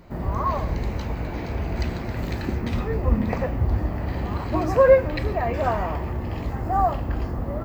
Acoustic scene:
street